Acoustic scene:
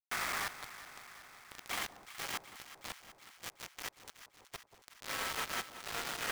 cafe